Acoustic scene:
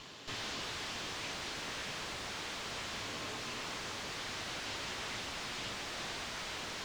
restroom